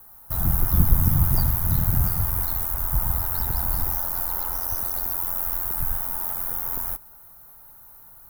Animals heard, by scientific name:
Ruspolia nitidula